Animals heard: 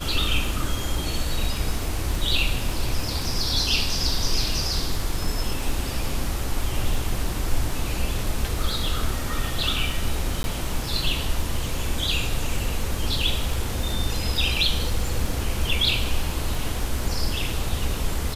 American Crow, Blackburnian Warbler, Hermit Thrush, Ovenbird, Red-eyed Vireo